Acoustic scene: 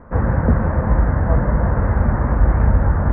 residential area